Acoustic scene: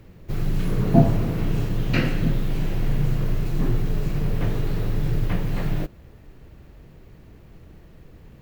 elevator